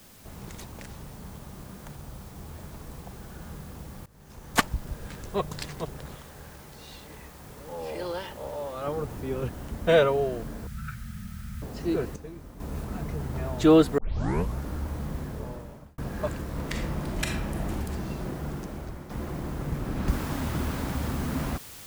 pig head slides wet
field-recording, head, pig, road, skimming, wet